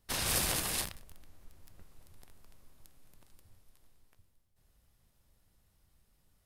Striking Match
Striking a match.
flame, match, strike, striking